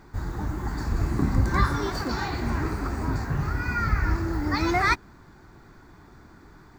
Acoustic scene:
park